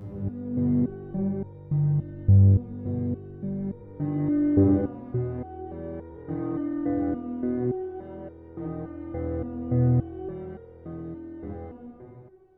bowed bass-9
I took a viola bow to washburn bass
viola, bass, electric